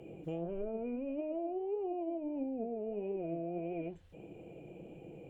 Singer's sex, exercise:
male, scales